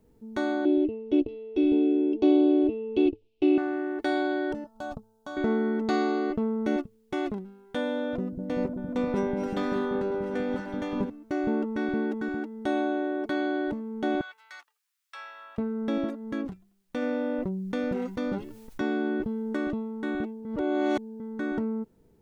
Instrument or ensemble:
acoustic guitar